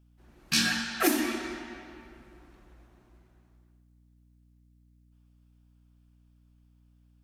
Fatal Fart
Real farts with some natural reverb. Recorded with a fucked up iPhone 7 in a disgusting screwed up pub. As always I was dead drunk and farted away on the lovely toilets there.
pub, fart, fun, ambient, human, flatulation, drunk, stink, beer, male, wow, disgusting, reverb, voice